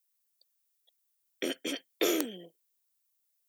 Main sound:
throat clearing